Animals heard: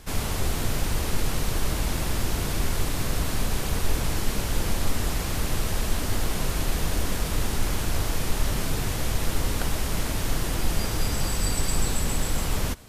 Blackpoll Warbler, Yellow-rumped Warbler